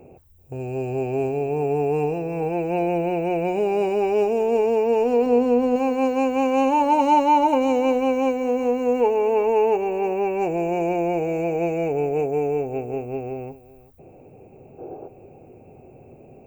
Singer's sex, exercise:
male, scales